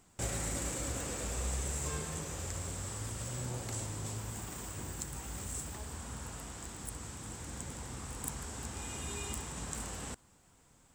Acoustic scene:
street